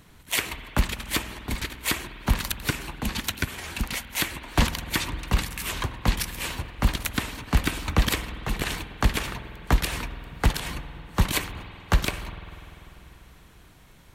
Slamming noise
Another sound accomplished downstairs at the bookstore called Nerman's Books and Collectibles on Osborne Street.
I used the fridge door to open and close to record 19 seconds of sound, however, the suction of the sound of the gasket of that refrigerator is heard in this audio to note - listen carefully!
bam, bang, slam, thud